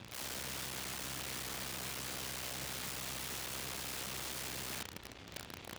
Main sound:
fan